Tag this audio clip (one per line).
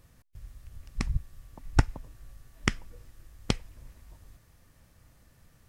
Hitting
punch
hit
2